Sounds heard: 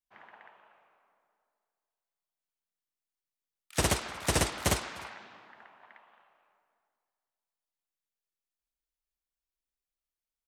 gunshot and gunfire, explosion